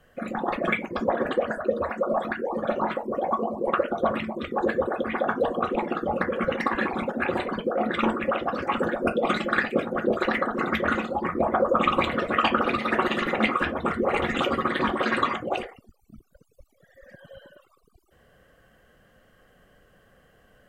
Two long bubble blowing sounds I recorded (quite obviously) in my bathtub.
pop, gurgle, bubbles, bathtub, effect, sound, water, bubble